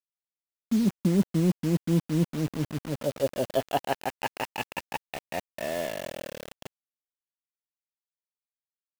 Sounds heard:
laughter, human voice